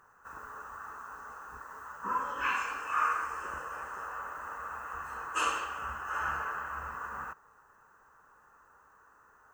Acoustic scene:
elevator